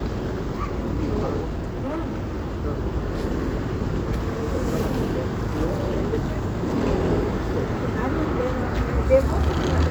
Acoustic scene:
street